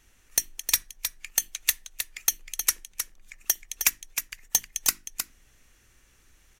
The sound of a Zippo lighter .Only the sound of opening and closing. Very clear and a little fast.